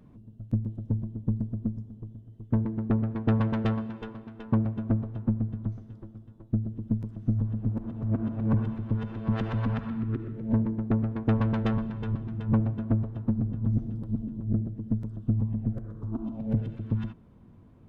Rhythmic synth pulses
square-wave, pulses